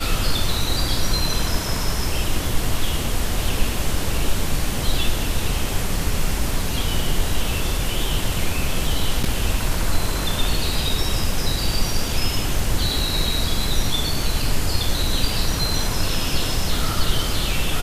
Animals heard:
American Crow, Ovenbird, Red-eyed Vireo, Scarlet Tanager, Winter Wren